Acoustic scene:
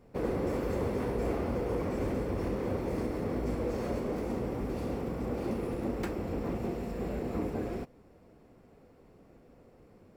subway